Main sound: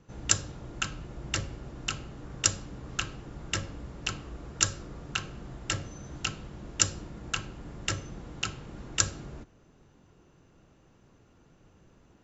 valve